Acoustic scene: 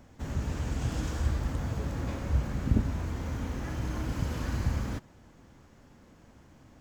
street